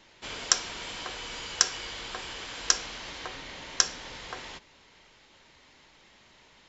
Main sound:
valve